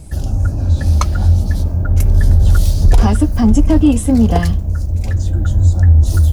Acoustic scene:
car